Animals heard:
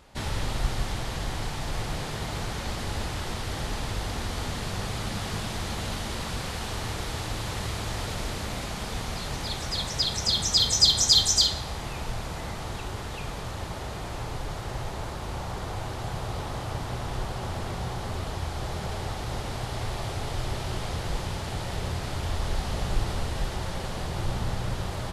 Baltimore Oriole, Ovenbird